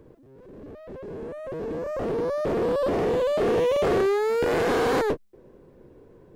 make noise 0-coast sound
creepy, cry, fx, horror, scary, screak, shriek, spooky, squeal, strange, terror, weird